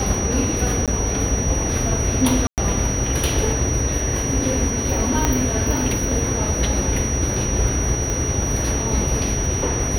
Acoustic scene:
subway station